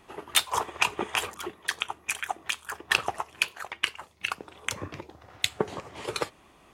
Ulsanbear eating seafoodfish1
eat, seafood, fish, eating, food